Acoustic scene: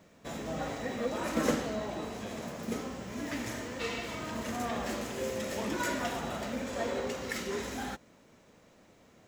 restaurant